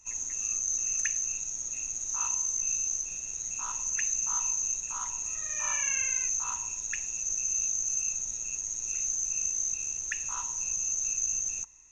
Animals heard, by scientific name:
Leptodactylus podicipinus, Physalaemus albonotatus, Scinax fuscovarius